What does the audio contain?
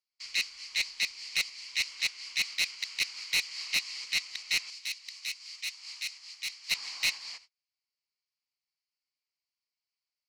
One loud lone cicada nearby, chorus of cicadas in the background. Recorded in 2011 in Italy using Zoom H4N with built-in mics.